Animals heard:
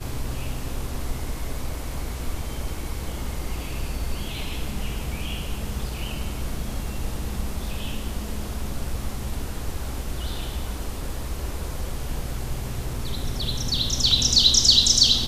Black-throated Green Warbler, Hermit Thrush, Ovenbird, Pileated Woodpecker, Red-eyed Vireo, Scarlet Tanager